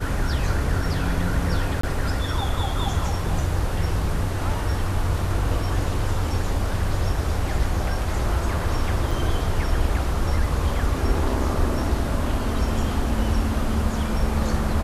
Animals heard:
Great-tailed Grackle